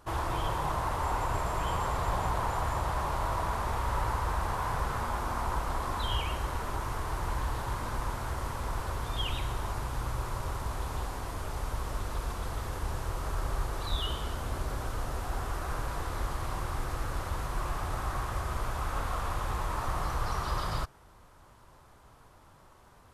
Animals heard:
Great Crested Flycatcher, Northern Waterthrush, Yellow-throated Vireo